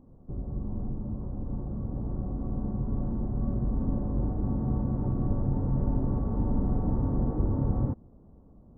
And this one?
Dark Metal Rise 002
Dark Metal Rise Ambient Sound Effect. Created using granular synthesis in Cubase 7.
Cinematic, Dark